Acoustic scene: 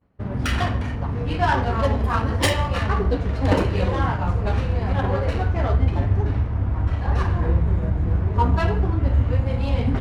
restaurant